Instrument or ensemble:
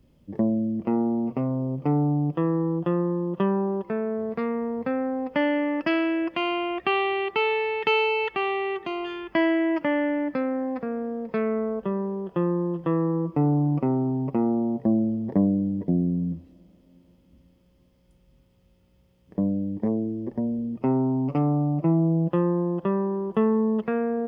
electric guitar